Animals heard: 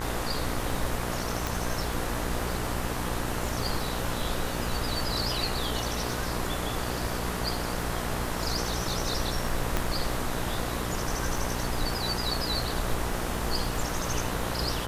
Dusky Flycatcher, MacGillivray's Warbler, Mountain Chickadee, Mountain Quail, Yellow-rumped Warbler